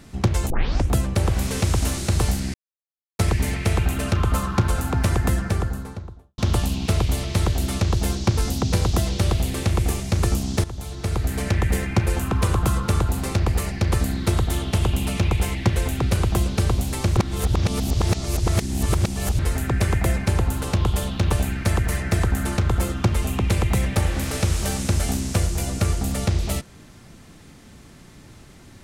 Game loop for RPG game music (long loop). Create use Garageband and World Music and Remix Tools Jam Pack. 2013.01.15 07:17